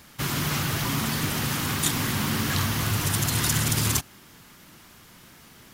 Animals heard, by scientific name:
Gomphocerippus rufus